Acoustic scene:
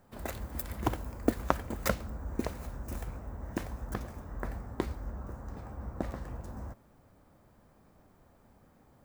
park